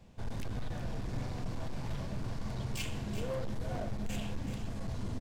Pier na 25
Longitude: - 38.96345258
Latitude: - 12.60617109
Elevação: 5 m
Local: Pier
Bairro: Centro
Data: 10\06\16
Hora: 10:02
Descrição: Carros passando na rua, oficina de motos e agua
Gravador: Sony D50
Tags (palavras-chave): cachoeira Pier Agua e Oficina
Duração: 01:45
Autor: Gilmário e Wesley
25, brasil, cachoeira, cars, motor, pier, water